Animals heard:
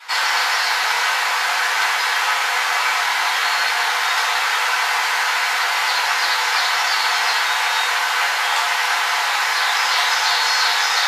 Black-capped Chickadee, Ovenbird